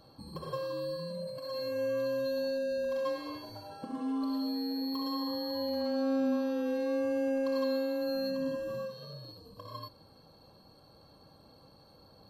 Strange animals
Alien bovines mooing weirdly. Sample generated using a Clavia Nord Modular and then processed with software.
Animal, Noise, Alien, Futuristic, Weird, Strange, Bizarre, Sci-fi, Electronic